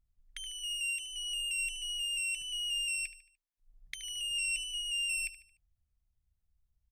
Toy Gun 4
A tiny toy gun recorded in my vocal booth.
Recorded with a RØDE NT-2A.